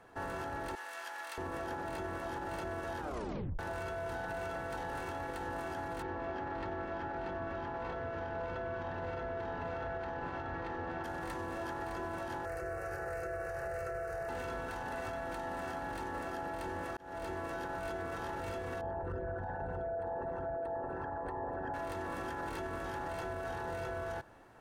Granular Guitar
Granular processed guitar noise.
Noise, Experimental, Ambient